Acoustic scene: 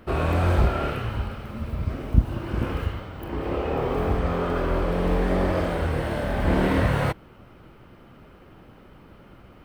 residential area